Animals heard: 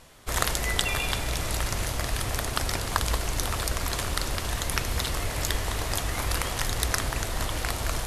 Wood Thrush